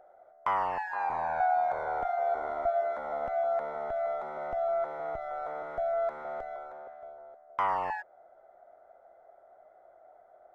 Chopper Synth Auto Focus
Simple pattern in 4/4. Using Chopper Synth to come up with an otherworldly sound.
synth, electro, techno, electronic